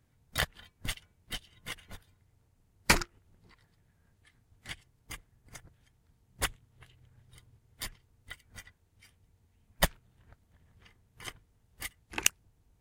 Digging with shovel
Digging with a shovel for about a minute.
clang, hit, shovel, swing